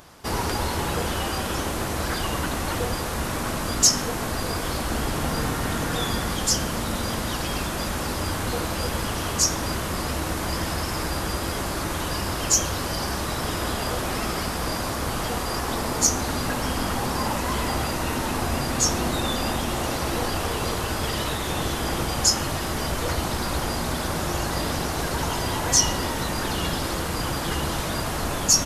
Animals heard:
Rufous-capped Warbler